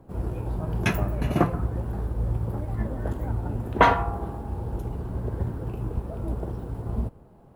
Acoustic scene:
residential area